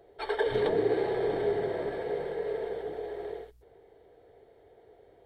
Percussion kit and loops made with various baby toys recorded with 3 different condenser microphones and edited in Wavosaur.
electronic, fx, kit, percussion, toy